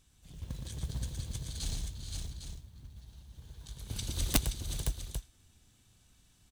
Raising and lowering blinds